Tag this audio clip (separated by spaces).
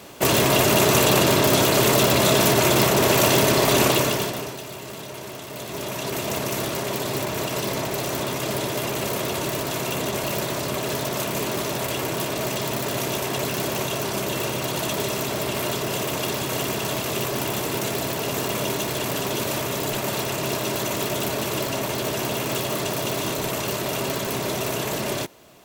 broken heater metal motor rattly